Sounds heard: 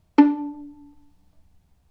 bowed string instrument, musical instrument, music